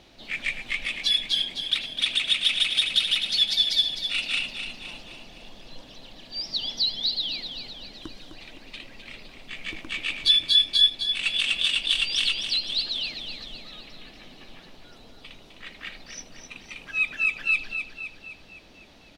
reed singing in canes
birds, reed, sing